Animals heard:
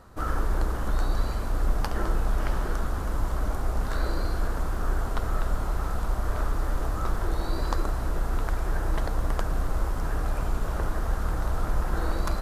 American Crow, Hermit Thrush